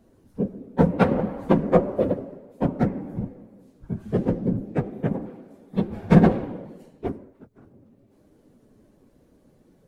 car.ampli.driving2
amplitud-automobile- driving.go
amplitud-automobile, driving, go